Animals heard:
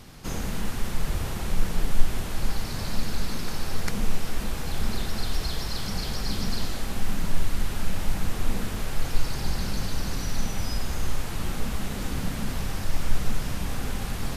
Black-throated Green Warbler, Ovenbird, Swamp Sparrow